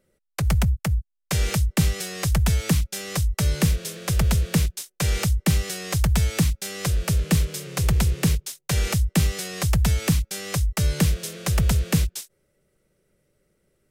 8bit sample
8-bit, 8bit, Gameboy, chiptunes, drum, drums, game, loops, music, video